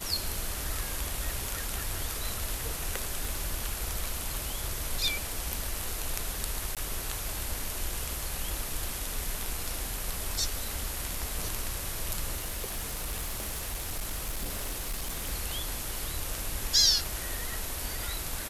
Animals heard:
Erckel's Francolin, Hawaii Amakihi, House Finch